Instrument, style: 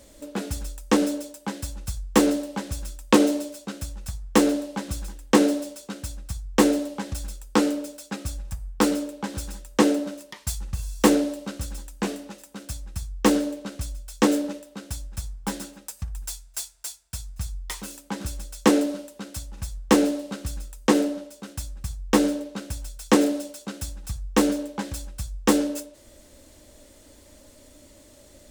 drum kit, latin